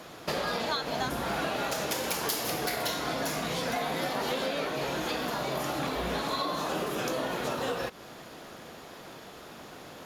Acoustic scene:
restaurant